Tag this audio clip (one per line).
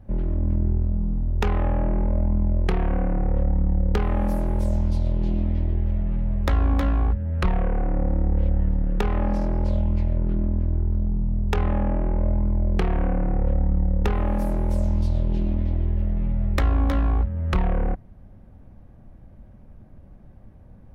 bass
chords
electro
loop
synth